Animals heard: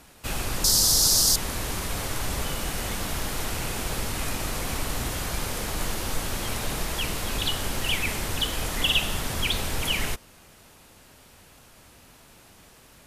Black-headed Grosbeak